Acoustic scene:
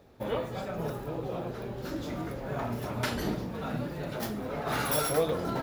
restaurant